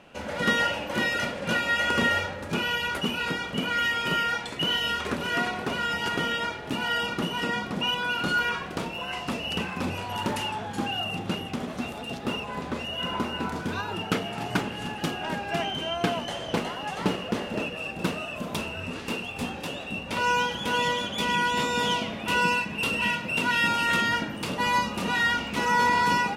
Protests in Chile 2019 protesters throw stones at liner water truck
Protests in Chile 2019. The police arrive and the protesters calm down, then face each other slightly. protesters throw stones at liner water truck
de, manifestaciones, plaza